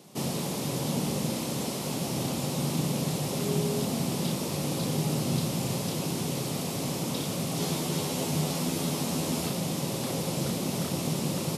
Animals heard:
White-tipped Dove